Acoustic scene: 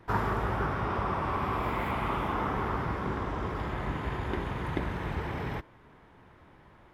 street